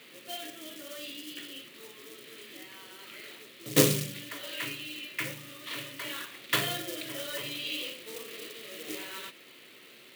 As I walk around the streets of Gwangju, I pass by a small house. inside there are some women singing and hitting the drum. Some ancient Song.
Field-recording, singing, voice, city, korea, shamane, street